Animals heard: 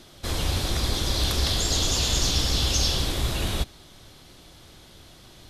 Black-capped Chickadee, Ovenbird, Red-eyed Vireo, Veery